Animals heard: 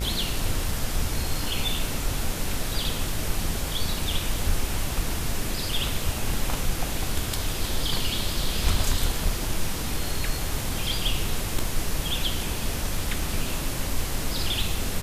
Black-throated Green Warbler, Ovenbird, Red-eyed Vireo